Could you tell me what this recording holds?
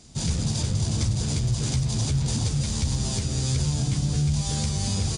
All the music on these tracks was written by me. All instruments were played by me as well. If you would like to check out my original music it is available here:
TRAXIS The-Road-to-Oblivion